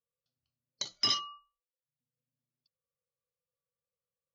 Dropping a spoon in a bowl
Dropping a spoon into a small ceramic bowl
eating, food, spoon, ceramic, bowl